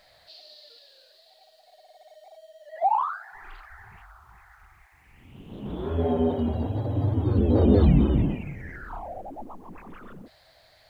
ESERBEZE Granular scape 43
16.This sample is part of the "ESERBEZE Granular scape pack 3" sample pack. 4 minutes of weird granular space ambiance. Close encountering with aliens.
effect, space